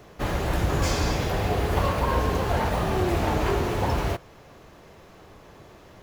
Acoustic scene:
subway station